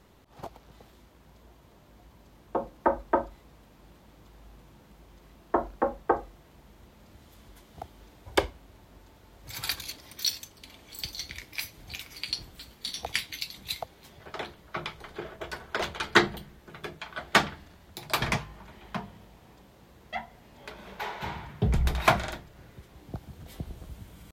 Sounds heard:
door open close, footsteps, keychain, light switch